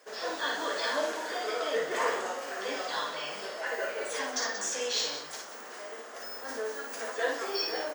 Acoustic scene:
bus